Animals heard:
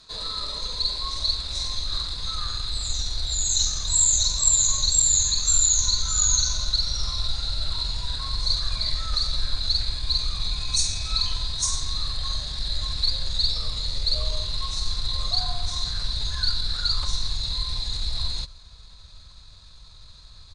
Black-faced Antthrush, Black-spotted Bare-eye, Dusky-throated Antshrike, Gilded Barbet, Plumbeous Pigeon, Ruddy Pigeon, Screaming Piha, White-throated Toucan